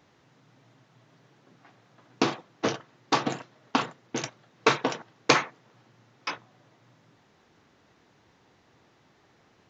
Sonido de golpes.